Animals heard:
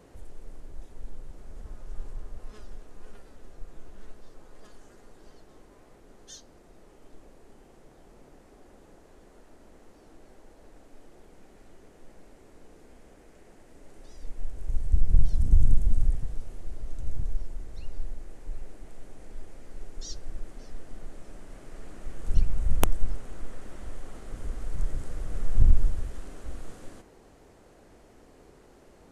Hawaii Amakihi